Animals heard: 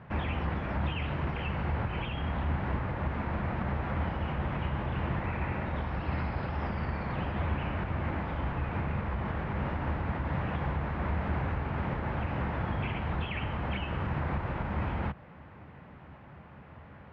American Robin, Orange-crowned Warbler, Western Tanager